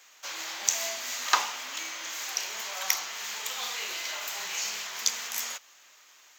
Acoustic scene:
restaurant